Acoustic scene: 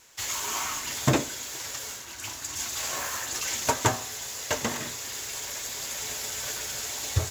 kitchen